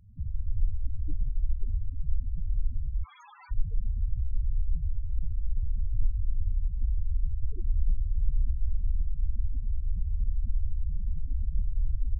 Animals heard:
Black-throated Green Warbler, Red Squirrel